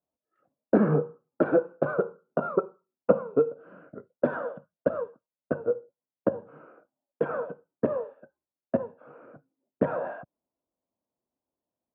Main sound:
cough